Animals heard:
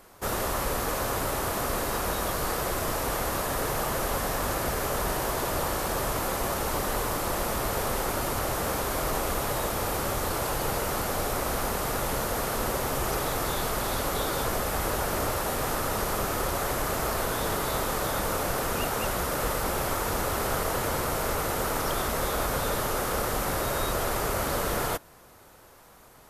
Mountain Chickadee, White-crowned Sparrow, unidentified bird